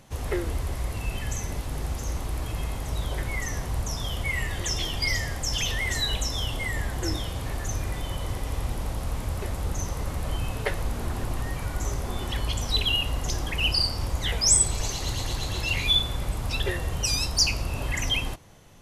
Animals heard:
American Robin, Eastern Kingbird, Gray Catbird, Northern Cardinal